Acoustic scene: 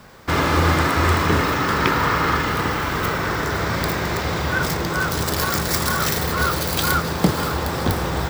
street